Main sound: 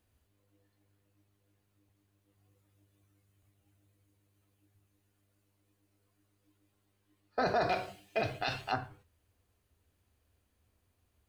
laughter